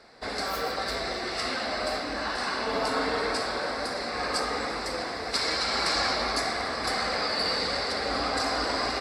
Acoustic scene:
subway station